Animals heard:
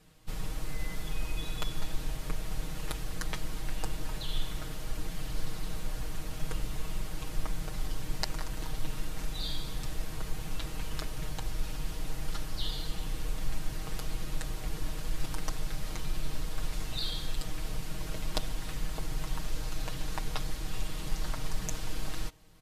Blue-headed Vireo, Hermit Thrush